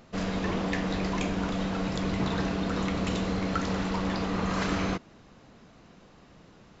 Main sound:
pump